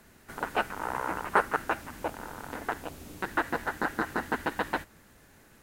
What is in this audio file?
fulmars June2006
sony ecm-ms907,sony mindisc; fulmars landed beside the microphone
fieldrecording, fulmars, nature